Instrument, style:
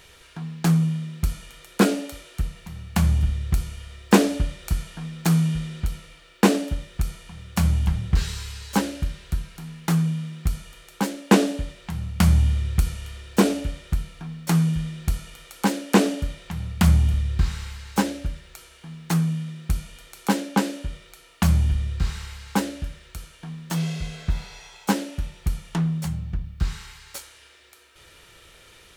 drum kit, soul